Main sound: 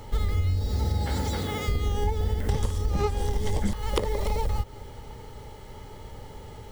mosquito